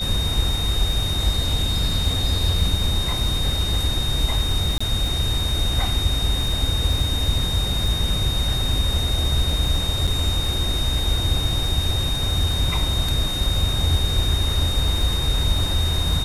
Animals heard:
Common Yellowthroat